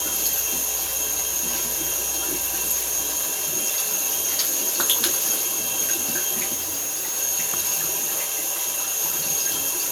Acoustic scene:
restroom